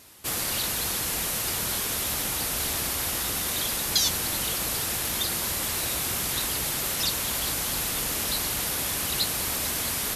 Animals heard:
Hawaii Amakihi, House Finch